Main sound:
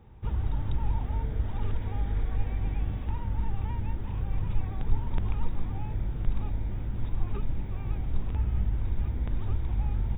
mosquito